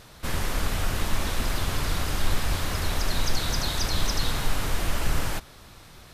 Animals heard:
Ovenbird